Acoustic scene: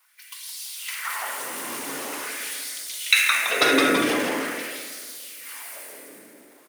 kitchen